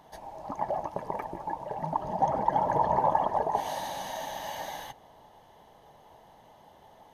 Recorded with gopro Hero 3+ black inside 3D housing. Scuba diving audio with an inexpensive regulator (that's the wheeze), occasional clicks are the selfie stick rotating. Diving at about 20 meters deep, off Florida coast in the Atlantic.